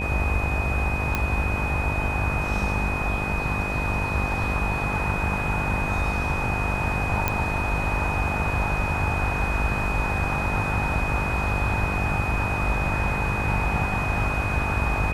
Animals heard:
Gray Catbird